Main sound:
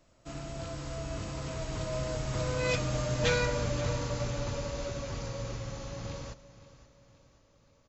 slide rail